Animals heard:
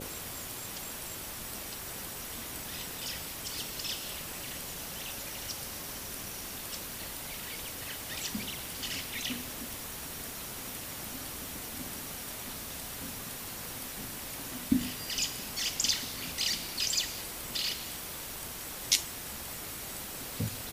White-browed Sparrow-Weaver